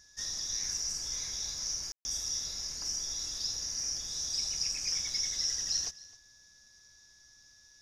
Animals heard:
Black-faced Antthrush, Gray Antbird, Straight-billed Woodcreeper